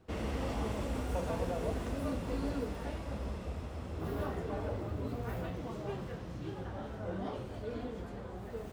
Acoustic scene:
subway station